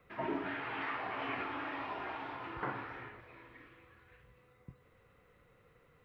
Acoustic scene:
restroom